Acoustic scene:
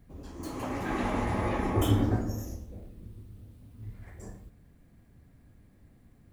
elevator